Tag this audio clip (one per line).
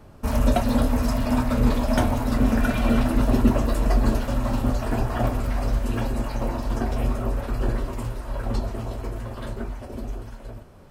Bowl
Washroom
Shower
Weak
Spoilt
Toilet
Flush
Restroom
Flushing
Bathroom